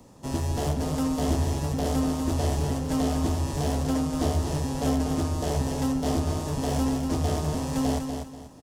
sax realtime edited with max/msp
sax-riff, loop, sax, quarrelling, ducks, edited, dark